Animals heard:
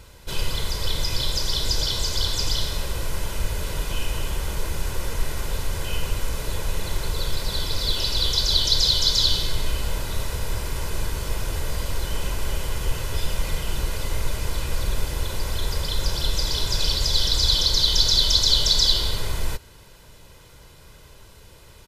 Ovenbird, Scarlet Tanager, Unknown